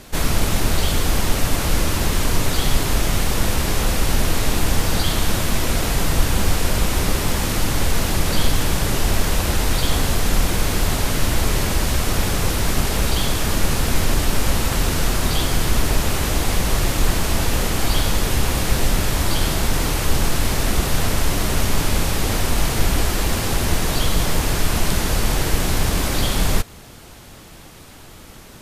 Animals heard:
Yellow-bellied Flycatcher